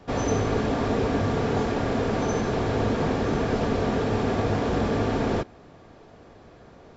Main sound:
fan